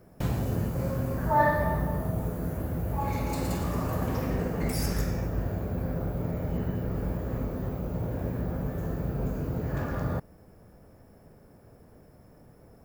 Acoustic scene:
elevator